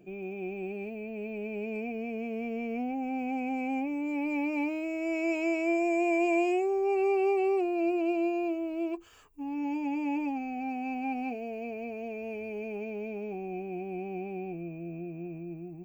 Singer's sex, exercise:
male, scales